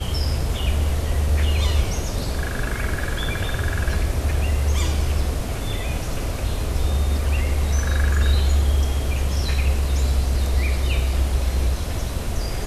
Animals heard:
Gray Catbird, unidentified bird